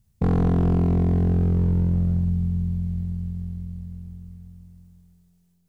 First octave note.
electric, bass, multisample, guitar